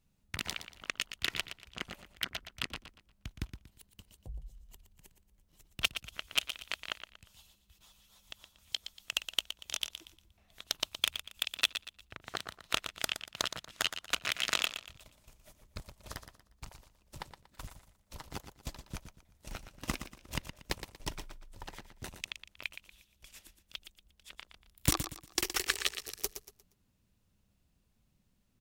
eating chips round can opening reverse shuffle
Played around with a quite popular cylindric potato chips package and tilt and overturn the package and at the end i eat some.
can, crunch, crunching, crushing, eat, eating, opening, potatochips